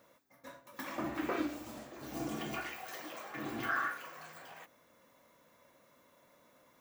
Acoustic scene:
restroom